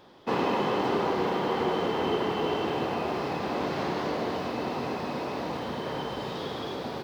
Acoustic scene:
subway station